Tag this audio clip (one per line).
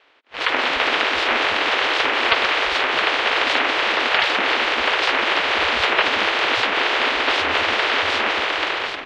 drops
outside
rain
water